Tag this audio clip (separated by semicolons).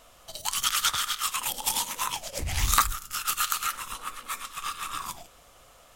bathroom; cleaning; CZ; Czech; Panska; teeth